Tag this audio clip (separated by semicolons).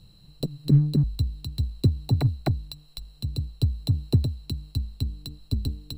analog; kyiv; synth